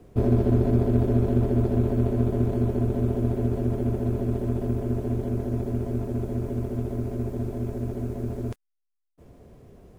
A sort of kind of space truck sounding thing I created in Adobe audition.